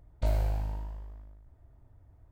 02 Eqx Beezlfs G#1
Mapped multisample patch created with synthesizer Equinox.
multi, sample, synth